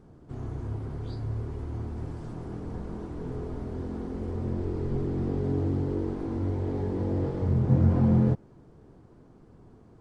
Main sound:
motorcycle